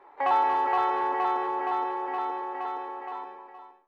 Triad F#minor chord played with an electric guitar with a bit of distortion and a strong short-time delay.